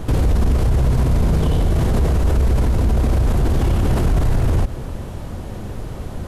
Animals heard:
Red-eyed Vireo